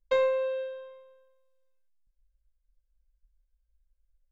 120 Concerta piano 04
layer of piano
piano, string, free, layer, loop, concert